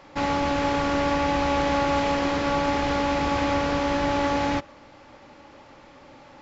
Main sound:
fan